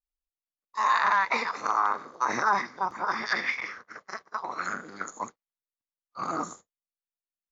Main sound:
throat clearing